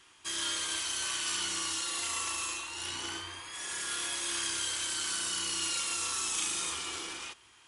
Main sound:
power saw